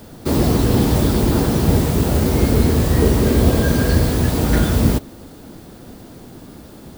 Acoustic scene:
residential area